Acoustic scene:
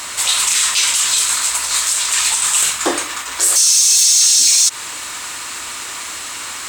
restroom